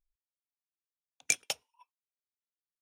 Putting glasses separately
glass, glasses, separately